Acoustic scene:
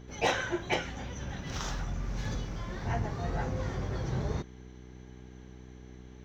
bus